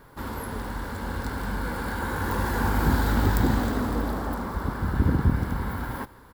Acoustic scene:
street